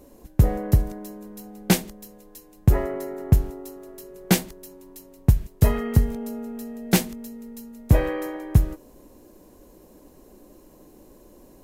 Old School Hip-Hop Lead Loop
background, background-music, filler, hip-hop, lead, loop, music, Old, old-school, rap, tik-tok, underscore, vlog